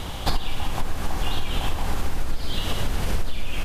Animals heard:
Red-eyed Vireo